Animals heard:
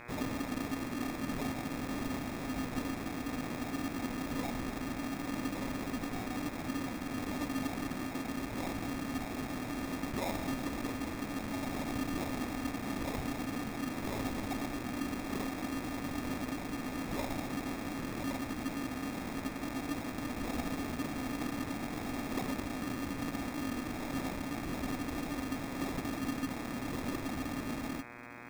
American Crow, Ovenbird, Red-eyed Vireo, Wood Thrush, Yellow-bellied Sapsucker